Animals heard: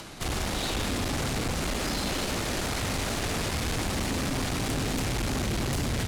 Red-eyed Vireo